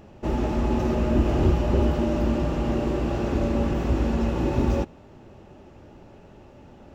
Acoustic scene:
subway